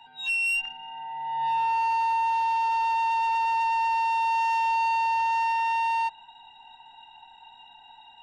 Coupled Guitar
Coupled Fender Deluxe Telecaster using a Fender Deville.
deville, fender, guitar, telecaster